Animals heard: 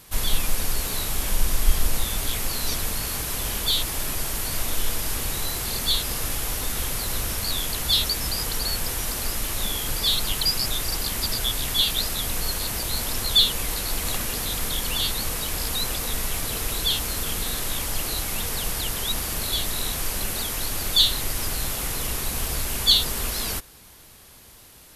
Eurasian Skylark, Hawaii Amakihi